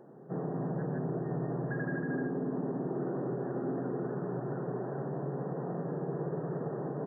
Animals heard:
Veery, Wood Thrush